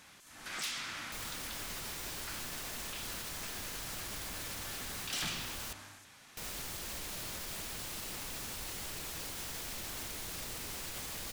Door (open and close)
A door opening and closing
campus-upf, open